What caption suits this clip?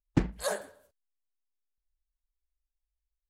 Medium Impact Girl OS
Impact Female Voice